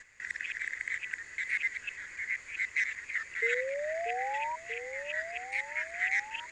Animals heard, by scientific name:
Boana bischoffi, Sphaenorhynchus surdus